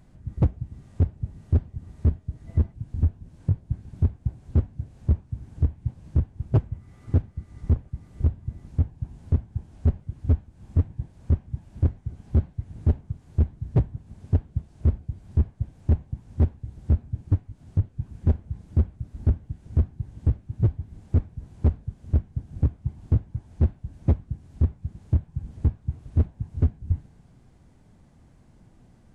Irregular Heartbeat
Real heartbeat of a sixteen year old male (tall slender build). It is irregular, fast, and loud. This one minute cassette tape recording was done with a microphone on the chest over the tricuspid valve region near the left sternal border.
heart, heart-beat, irregular